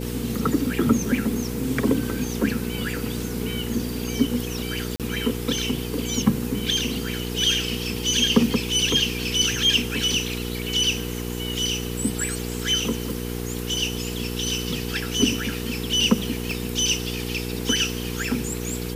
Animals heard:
Crested Francolin, Red-cheeked Cordonbleu, Red-fronted Barbet